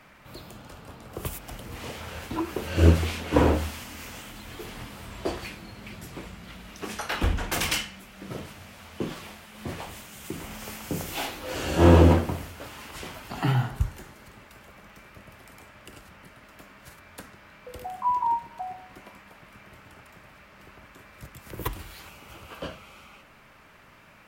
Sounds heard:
footsteps, keyboard typing, phone ringing, window open close